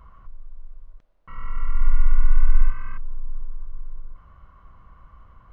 Alarm sound 13
A futuristic alarm sound
Alarms, Bells, Electronic, Futuristic, Noise, Sci-Fi, Space, Whistles